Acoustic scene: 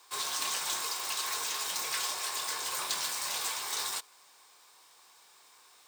restroom